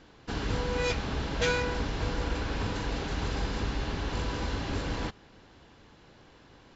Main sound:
slide rail